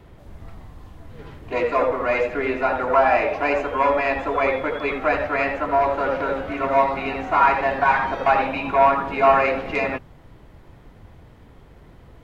Quiet race before storm
This is the sound of horses walking by at Arapahoe Park in Colorado. It hasn't started raining yet so in this recording the track was listed as fast. The crowd sounds are relatively quiet.
crowd, horse, racing, announcer, horse-race, race, track, horse-racing, fast